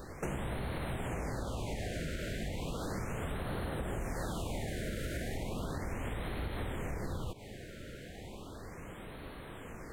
porto 19-05-14 playa arena tranquilo entre rocas alejando
Quiet day, close recording of the breaking waves. Walking away and the soundscape varies.